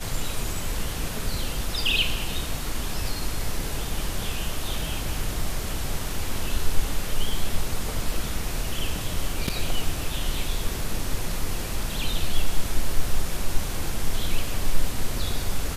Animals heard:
Blackburnian Warbler, Blue-headed Vireo, Red-eyed Vireo, Scarlet Tanager